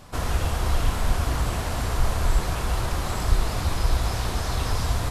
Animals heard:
Northern Cardinal